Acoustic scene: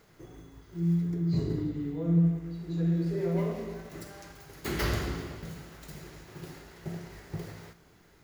elevator